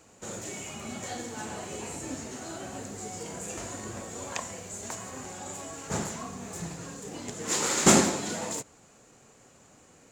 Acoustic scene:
cafe